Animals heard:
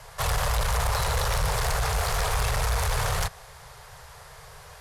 Gray Catbird